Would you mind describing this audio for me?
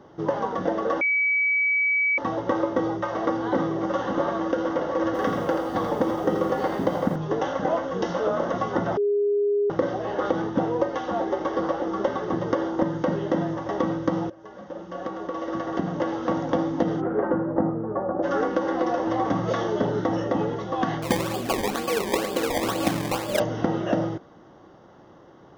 1 Theyam entering the shrine area
Drumming as the dancer is prepared
spirit, ritual